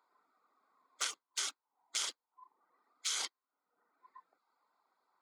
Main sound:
sniff